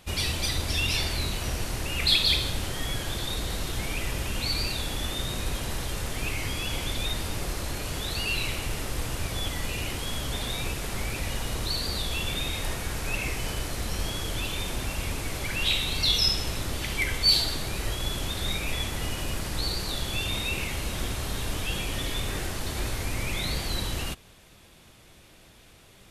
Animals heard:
Eastern Wood-Pewee, Gray Catbird, Great Crested Flycatcher